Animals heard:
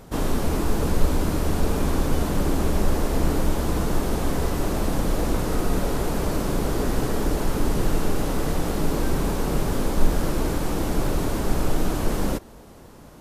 Hermit Thrush